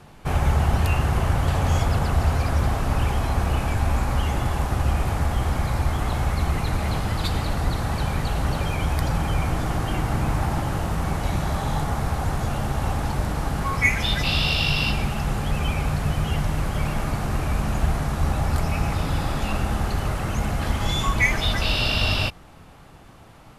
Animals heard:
American Robin, Common Grackle, Northern Cardinal, Red-winged Blackbird